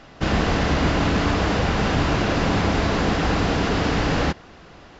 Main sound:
fan